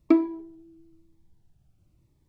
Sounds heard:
bowed string instrument, musical instrument, music